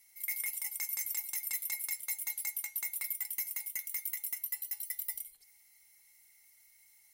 mug ringing spoon mixing
Zoom H2N xy stereo
Spoon in a mug, stirring
cup, mixing, kitchen, ringing, stirring, coffee, mug, stir, spoon, tea